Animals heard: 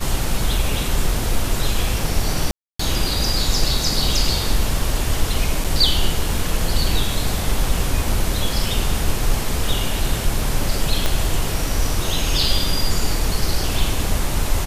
Black-throated Green Warbler, Blue-headed Vireo, Ovenbird, Red-eyed Vireo